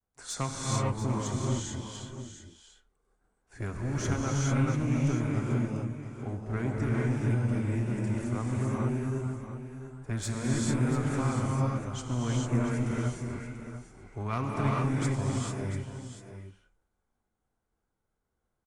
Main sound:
speech